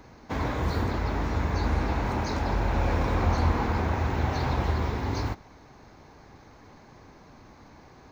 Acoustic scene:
residential area